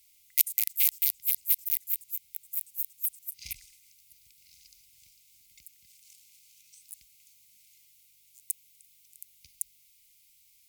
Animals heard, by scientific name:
Poecilimon ornatus